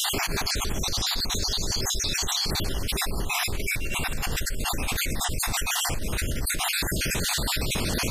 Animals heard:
Ovenbird, Rose-breasted Grosbeak, Wood Thrush